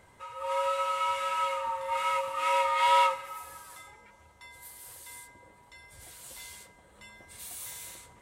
A train whistle from a locomotive, recorded with a Sony Ericosson Xperia Arc
train, railroad, horn